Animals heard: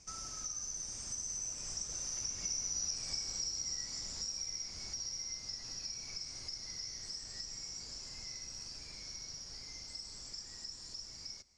Hauxwell's Thrush, Screaming Piha